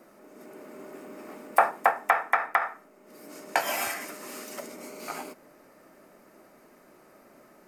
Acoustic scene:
kitchen